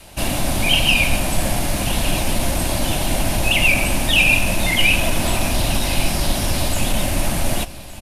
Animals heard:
American Robin, Ovenbird, Red-eyed Vireo